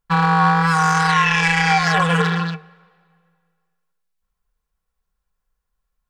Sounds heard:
musical instrument, music